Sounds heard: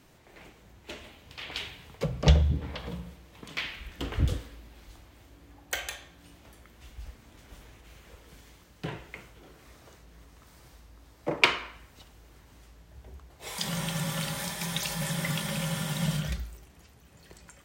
door open close, footsteps, light switch, running water, wardrobe drawer open close